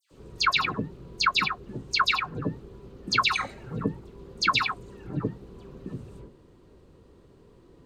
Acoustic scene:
car